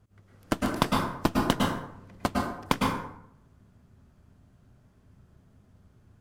Pressing button to take change from a vending machine.
button, campus-upf, pressing-button, UPF-CS12, vending-machine